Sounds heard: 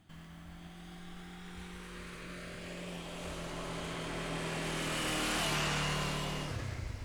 motorcycle, engine, motor vehicle (road), vehicle